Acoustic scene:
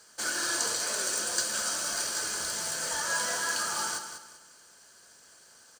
restaurant